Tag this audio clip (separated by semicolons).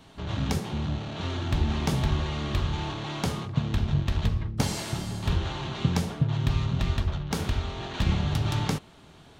Backing; Heavy; Rock; Metal; Rhythm; Guitar; Drums; Hard; Music; 120; Bass; Loop; BPM